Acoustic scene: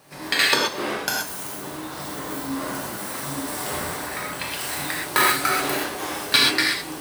restaurant